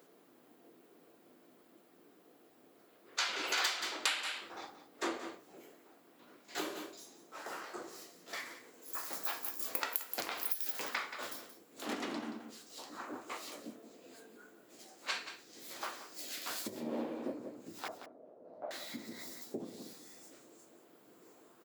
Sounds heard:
door open close, footsteps, keychain